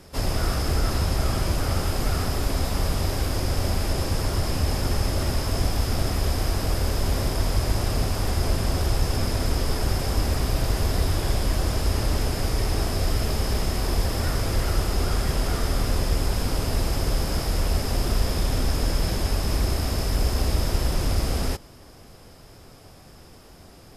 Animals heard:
American Crow